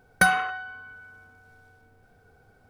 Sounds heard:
harp, musical instrument, music